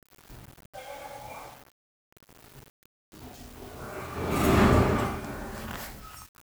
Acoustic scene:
elevator